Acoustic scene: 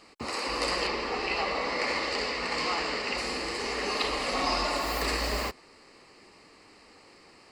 subway station